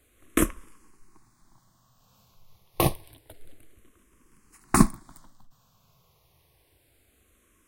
This Foley sample was recorded with a Zoom H4n, edited in Ableton Live 9 and Mastered in Studio One.
cloth, clothes, clothing, cotton, fabric, field-recording, foley, material, mic, microphone, motion, movement, moving, pants, rustle, rustling, shirt, sound-design, textile